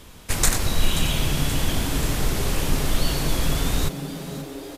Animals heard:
Black-and-white Warbler, Black-capped Chickadee, Eastern Wood pewee, Red-eyed Vireo